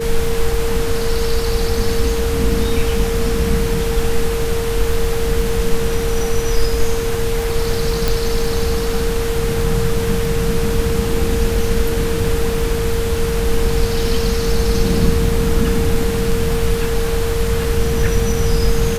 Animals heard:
Black-throated Green Warbler, Swamp Sparrow